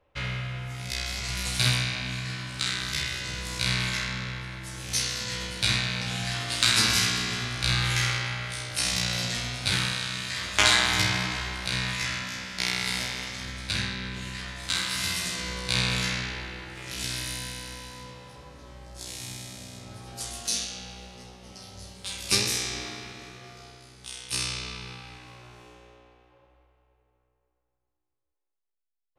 cauliflower sitar loop1
Cauliflower-samples were looped and passed through comb-filters in Max/MSP (see also Karplus-Strong), resulting in a sitar-like loop.
comb, loops, processed, sitar, vegetable